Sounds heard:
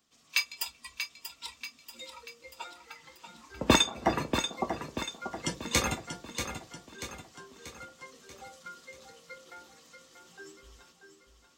cutlery dishes, phone ringing, running water